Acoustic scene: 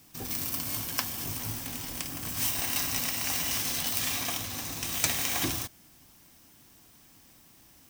kitchen